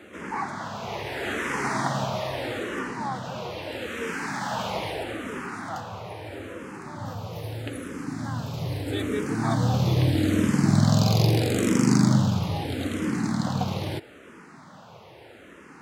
Road Traffic in Rome
Zoom h4n stereo recording of a moderately peaceful central square in Rome, Italy on a sunday morning. Good capture of a motorcycle passing by as well as voices and cars.
Traffic, Rome, Street, Italy, Field-recording, Passing, Road, Voices, Motorcycle, City